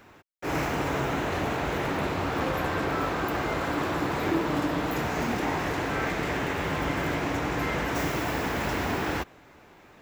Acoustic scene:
subway station